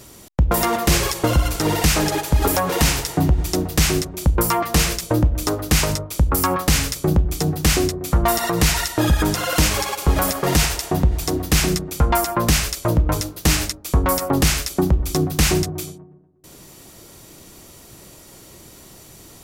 Distro Loop
electronic, comppression, synths, fx, reverb, club, drums, clip, beat, flanger, trance, eq, limters, fruity-loops, sample, loop, dubstep, 2013, practise, mastering, house, bass, free, delay